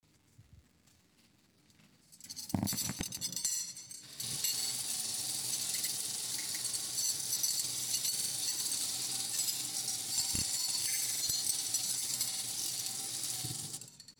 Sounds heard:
cutlery dishes, footsteps, running water